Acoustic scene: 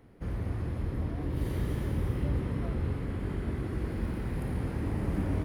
street